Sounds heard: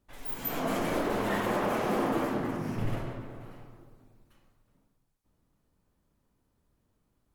sliding door, door, domestic sounds and home sounds